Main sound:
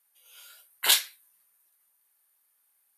sneeze